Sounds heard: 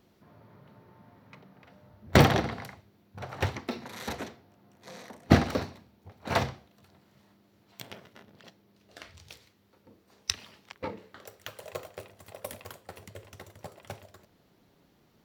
keyboard typing, window open close